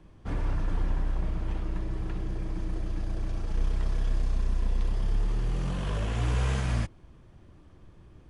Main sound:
car